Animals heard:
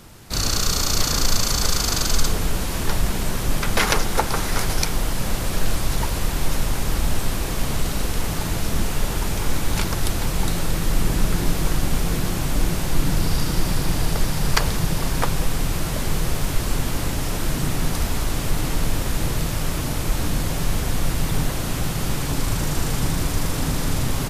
Red Squirrel